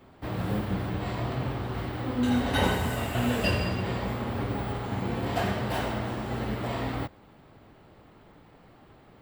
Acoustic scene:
cafe